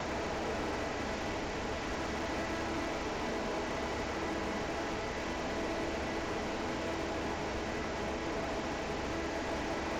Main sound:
fan